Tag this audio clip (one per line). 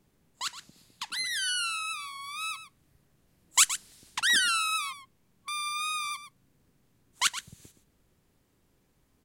toy
cry
crying